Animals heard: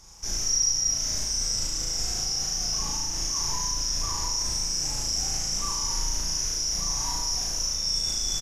Amazonian Grosbeak, Purple-throated Fruitcrow, Ruddy Pigeon